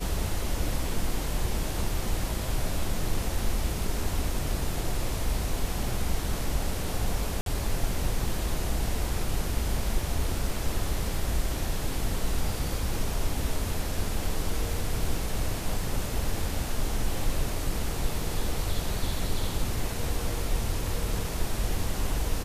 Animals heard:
Ovenbird